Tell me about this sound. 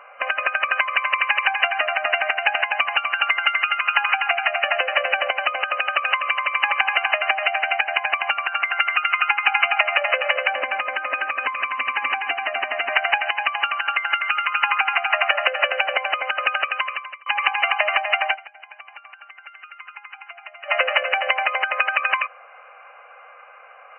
Synthetic Pluck (delay)
Synthetic Pluck in Serum.
Dance, EDM, Electric